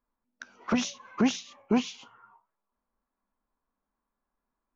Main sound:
sniff